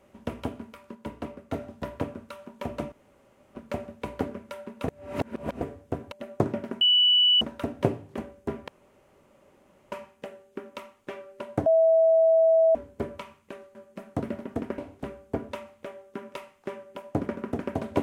Mridangam-Khanda
A short theka in khanda nade (Pentuple meter) on the Mridangam.
Adi-taala, Carnatic-music, CompMusic, Indian-percussion, Khanda, Mridangam, Pentuple-meter